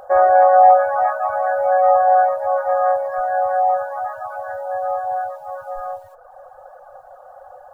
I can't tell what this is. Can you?
[11] s-piano penta up 1
Piano piece I played on my Casio synth. This is a barely adjusted recording with a record-tapeish chorus already added in the synth.
upwards, tape, pentatonic, piano, notes